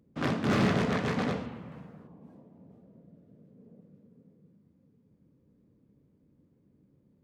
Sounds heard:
gunshot and gunfire, fireworks, explosion